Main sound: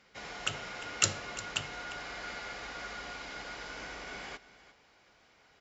valve